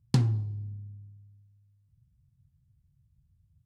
Yamaha Oak Custom Tom Mid
Hard stick hit on Yamaha Oak Custom drum kit tom
cymbal, drum, ludwig, paiste, pearl, percussion, sabian, yamaha, zildjian